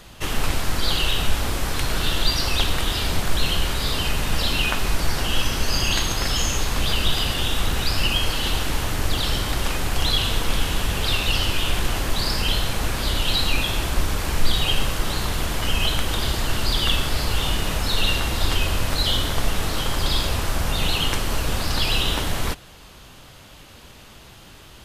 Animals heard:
Black-throated Green Warbler, Red-eyed Vireo